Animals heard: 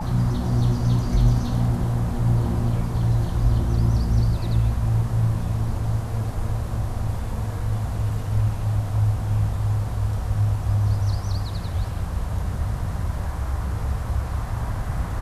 Ovenbird, Yellow Warbler